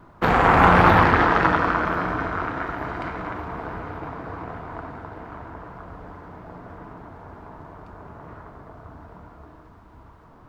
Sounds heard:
car passing by, car, motor vehicle (road), vehicle